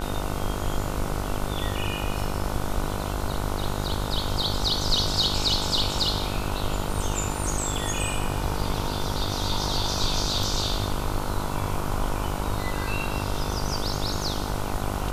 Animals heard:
Black-capped Chickadee, Blackburnian Warbler, Chestnut-sided Warbler, Eastern Wood pewee, Ovenbird, Scarlet Tanager, Wood Thrush